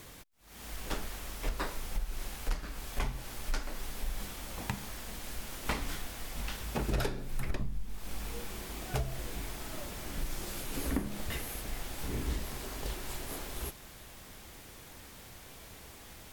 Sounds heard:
footsteps, window open close